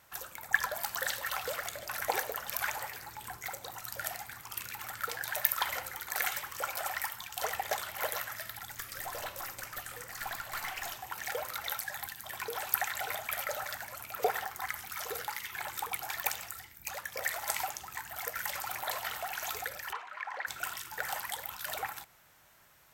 Water babbling1
60 sec recording .... lower volume so some bird chirps are in there as well.
water, lapping, gurgling, babbling